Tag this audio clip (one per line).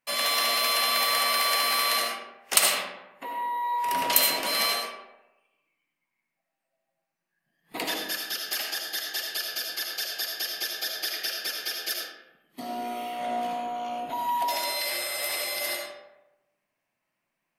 600
color
device
epson
inkjet
noisy
office
old
printer
printing
stylus